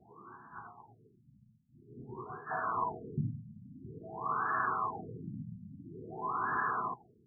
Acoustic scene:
restroom